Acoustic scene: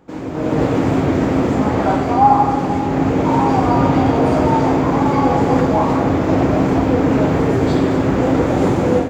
subway station